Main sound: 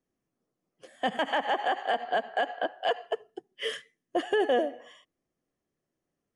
laughter